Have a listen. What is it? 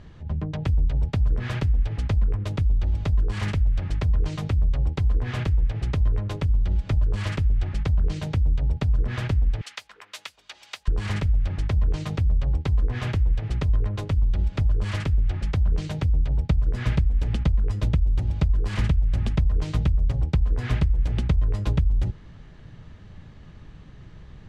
running music
music, free, song